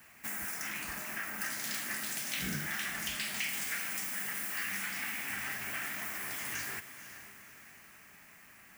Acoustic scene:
restroom